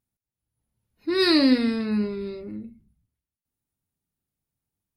evil idea sound
cute, evil, idea